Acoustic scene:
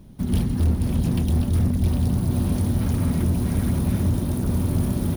kitchen